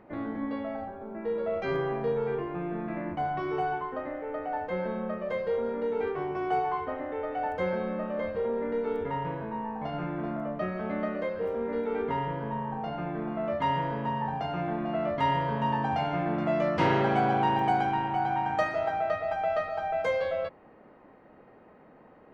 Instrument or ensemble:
solo piano